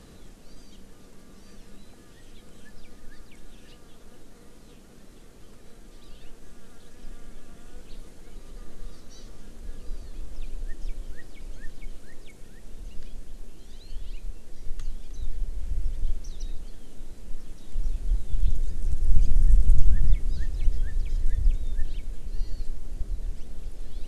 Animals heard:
Hawaii Amakihi, Northern Cardinal